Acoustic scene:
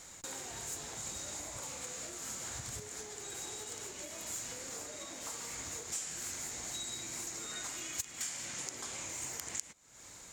subway station